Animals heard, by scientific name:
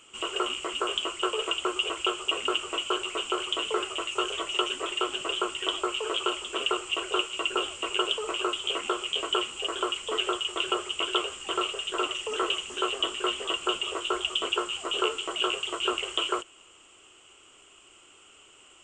Boana faber, Leptodactylus latrans, Sphaenorhynchus surdus